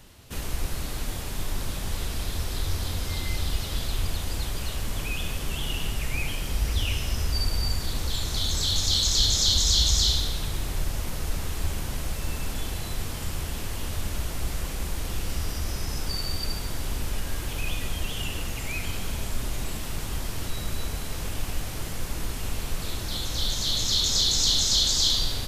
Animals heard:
Black-throated Green Warbler, Blackburnian Warbler, Hermit Thrush, Ovenbird, Scarlet Tanager